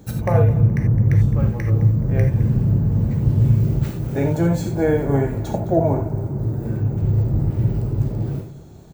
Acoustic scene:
car